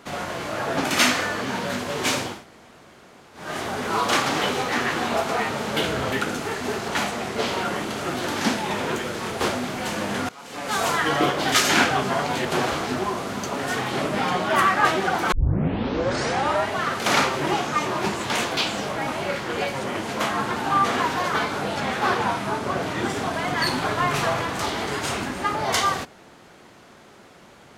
Thailand Chiang Mai chinese restaurant big busy crowd tourists and locals lively walla and kitchen wok sounds bg